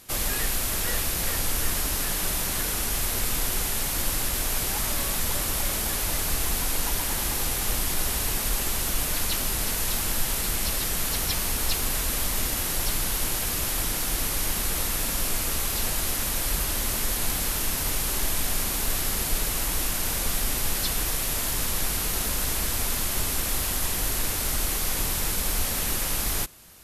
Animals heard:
Erckel's Francolin, House Finch